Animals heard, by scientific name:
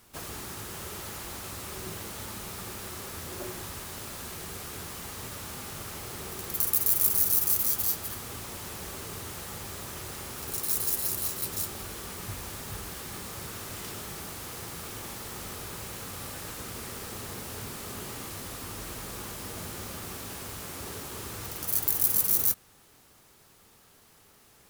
Roeseliana roeselii